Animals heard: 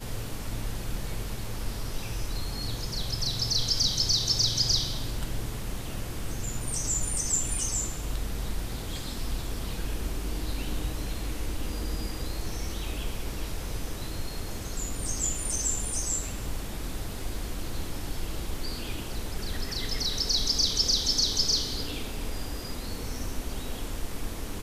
American Robin, Black-throated Green Warbler, Blackburnian Warbler, Eastern Wood pewee, Ovenbird, Red-eyed Vireo